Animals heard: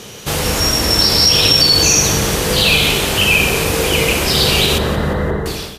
American Robin, Black-throated Green Warbler, Red-eyed Vireo